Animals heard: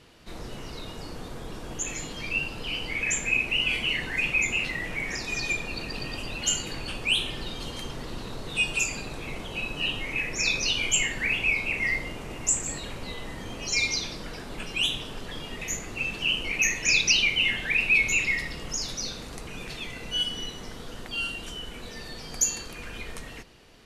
Apapane, Iiwi, Red-billed Leiothrix, Warbling White-eye